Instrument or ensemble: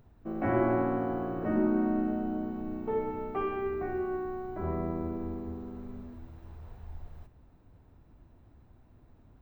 solo piano